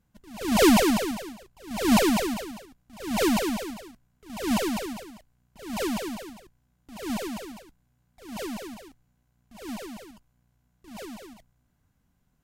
Atari FX 10
Soundeffects recorded from the Atari ST
Atari, Chiptune, Electronic, Soundeffects, YM2149